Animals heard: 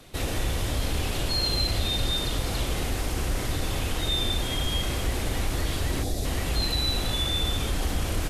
Black-capped Chickadee